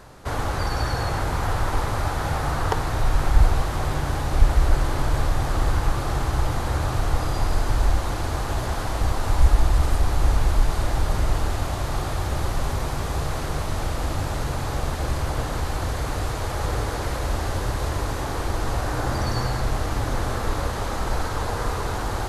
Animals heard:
Brown-headed Cowbird, Red-winged Blackbird